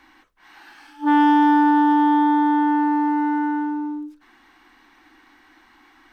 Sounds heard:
wind instrument and woodwind instrument, musical instrument, music